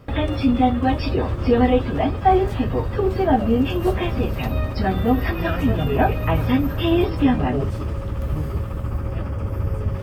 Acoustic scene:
bus